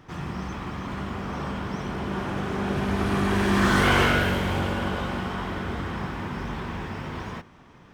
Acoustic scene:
street